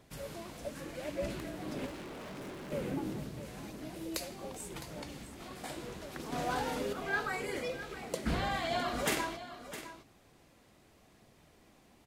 village morning mellow close activity voices kids chickens steps Uganda, Africa
chickens, morning, steps, voices